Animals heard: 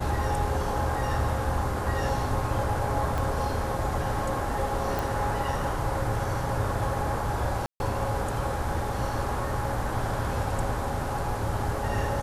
Blue Jay